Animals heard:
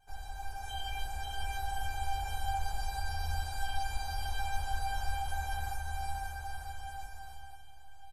Northern Waterthrush, Yellow-throated Vireo